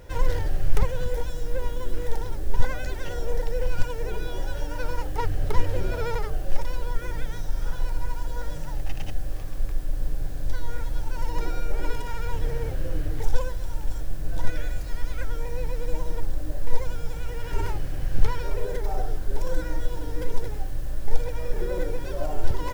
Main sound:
mosquito